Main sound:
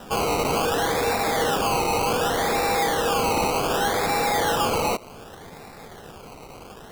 fan